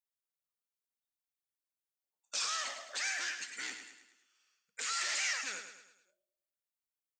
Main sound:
cough